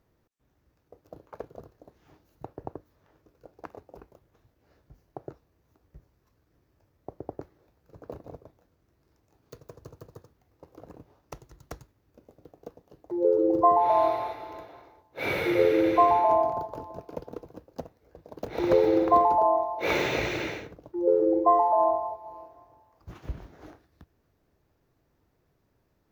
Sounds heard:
keyboard typing, phone ringing